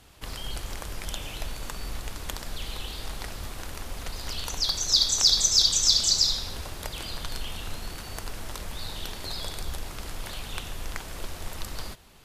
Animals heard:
Black-throated Green Warbler, Eastern Wood pewee, Ovenbird, Red-eyed Vireo